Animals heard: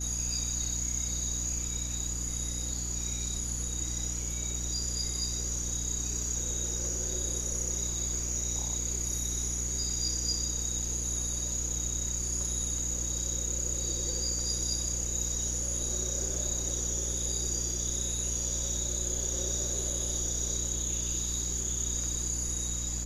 Hauxwell's Thrush, unidentified bird